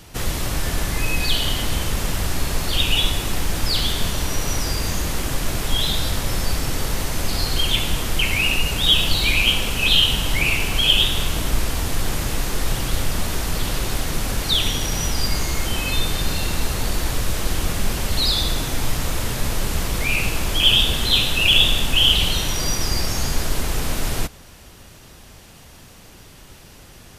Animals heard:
Black-throated Green Warbler, Blue-headed Vireo, Hermit Thrush, Red-eyed Vireo, Scarlet Tanager